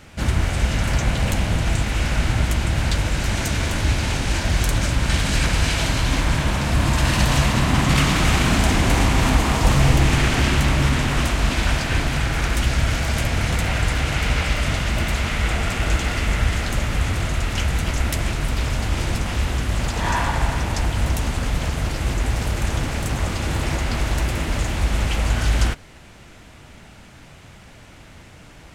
rain - medium rain from 5th floor balcony, drops from tin roof, narrow street below, cars passing
field, Moscow, rain, recording